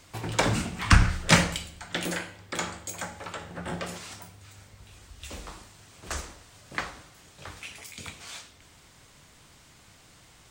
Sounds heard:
door open close, footsteps, keychain